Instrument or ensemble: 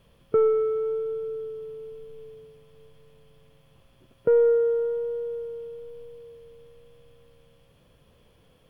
electric guitar